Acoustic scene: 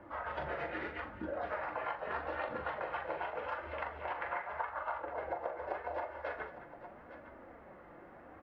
restroom